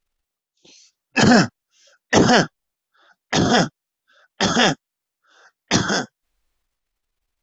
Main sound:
cough